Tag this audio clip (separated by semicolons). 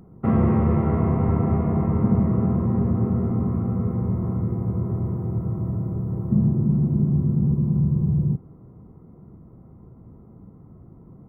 horror; field-recording; piano; reverse; effect; terror; special; foley